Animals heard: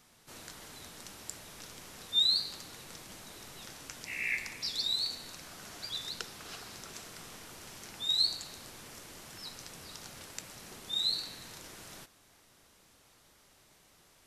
Apapane, Hawaii Akepa, Iiwi, Omao